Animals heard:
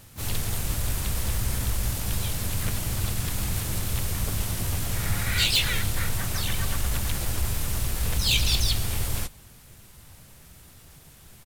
Erckel's Francolin, Eurasian Skylark